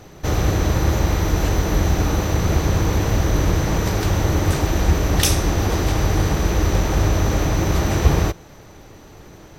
Trainstation stopping train
Field recording of an electric train stopping at a Dutch trainstation.
Platform, Train